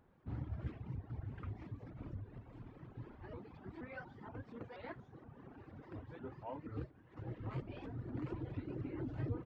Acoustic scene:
bus